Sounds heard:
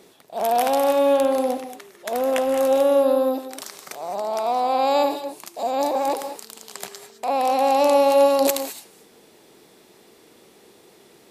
speech, crying and sobbing, human voice